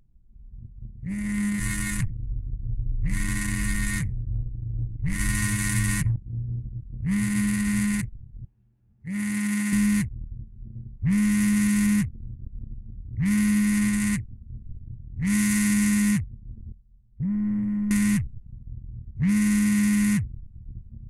Cell Phone Vibrate
University, Elaine, Koontz, Park, Point